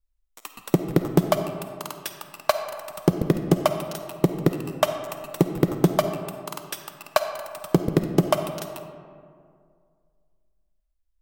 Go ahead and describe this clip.
Glitchy Steps 102bpm
loop, drum